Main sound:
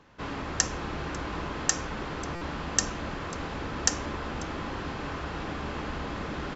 valve